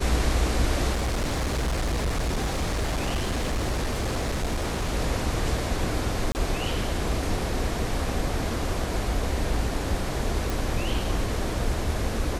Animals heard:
Great Crested Flycatcher